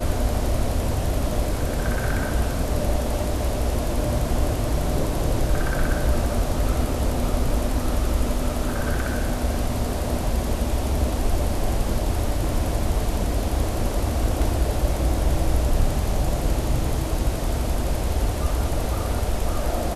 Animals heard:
American Crow, Downy Woodpecker